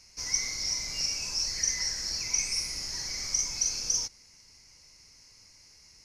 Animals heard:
Black-tailed Trogon, Gray-fronted Dove, Hauxwell's Thrush, Paradise Tanager